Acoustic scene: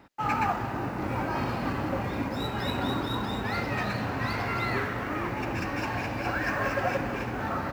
park